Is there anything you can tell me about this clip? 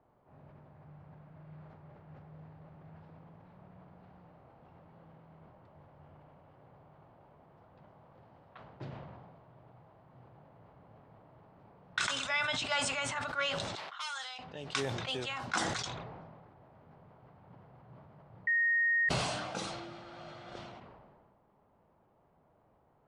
Some files were normalized and some have bass frequencies rolled off due to abnormal wind noise.
field-recording, pneumatic, stereo, tube